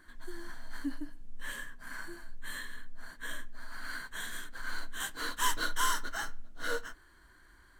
Scared Girl Request # 4
girl, vocal, request, voice, female, scared